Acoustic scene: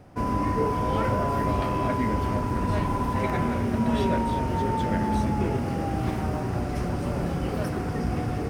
subway